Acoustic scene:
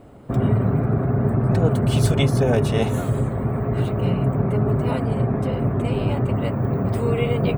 car